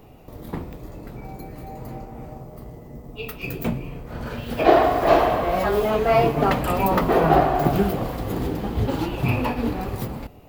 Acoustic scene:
elevator